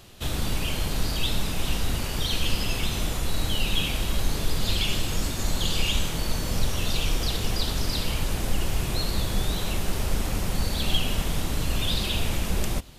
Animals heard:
Black-and-white Warbler, Eastern Wood pewee, Ovenbird, Red-eyed Vireo, Winter Wren